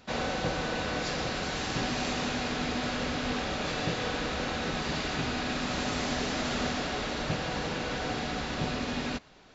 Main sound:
slide rail